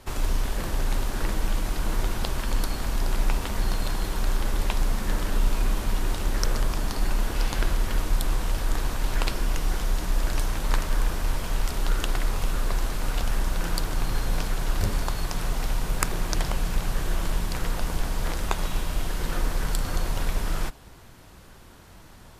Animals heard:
American Crow, Red-winged Blackbird